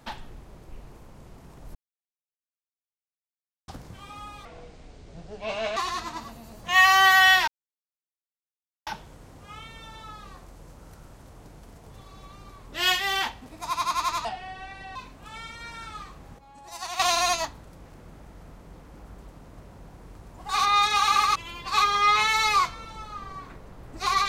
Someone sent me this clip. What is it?
You can hear some goats.